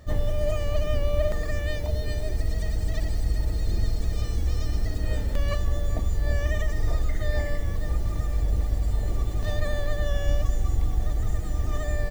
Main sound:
mosquito